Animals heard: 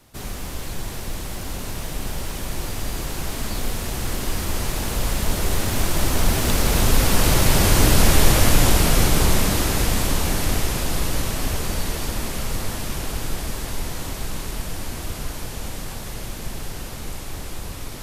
Black-throated Green Warbler